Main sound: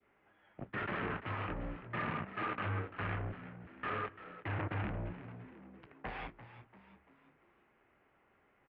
throat clearing